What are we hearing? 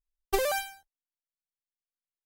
A retro reload video game sound effect.
game, reload, retro, video